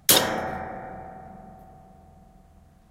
Metal Hit 11
A bunch of different metal sounds. Hits etc.
Industrial, Machinery, Metal, MetalHit, Steampunk, Sword, Weapon